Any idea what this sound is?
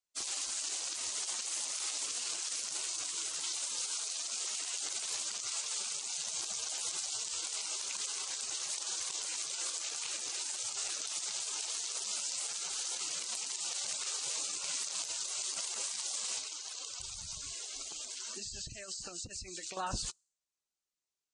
recording the sound of hailstones
Field recording of hailstones, plus external and internal commentary by the file's author.
commentary, field-recording